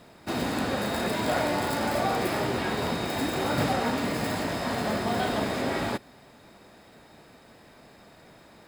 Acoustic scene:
crowded indoor